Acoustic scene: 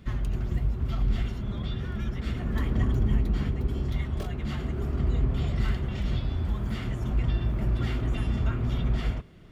car